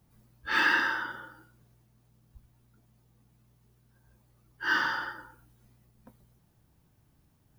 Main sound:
sigh